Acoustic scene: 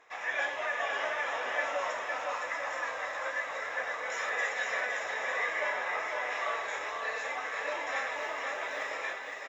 crowded indoor